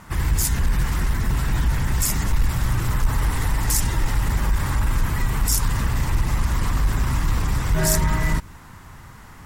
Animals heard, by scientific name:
Chorthippus brunneus